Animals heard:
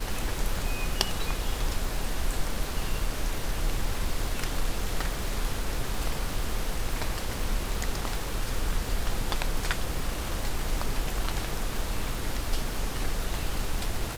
Hermit Thrush